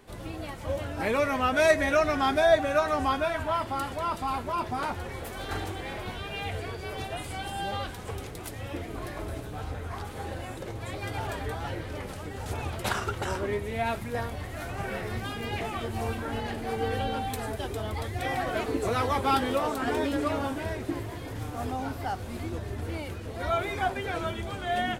Tianguis 3 (Melon Mamey)
Tianguis (Market) Atmosphere in méxico city.
ambient, atmosphere, general-noise, market, salesman